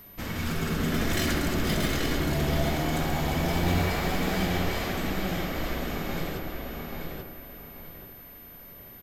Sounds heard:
engine, vehicle